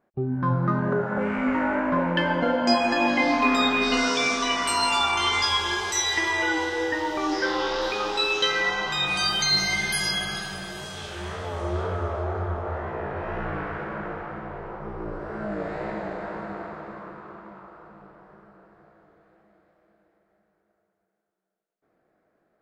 eventsounds3 - intros b
I made these sounds in the freeware midi composing studio nanostudio you should try nanostudio and i used ocenaudio for additional editing also freeware
intros, intro, sound, effect, game, clicks, desktop, click, blip, sfx, application, startup, event, bootup, bleep